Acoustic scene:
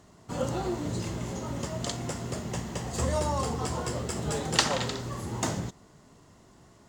cafe